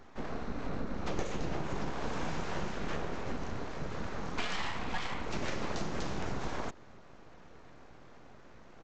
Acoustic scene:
elevator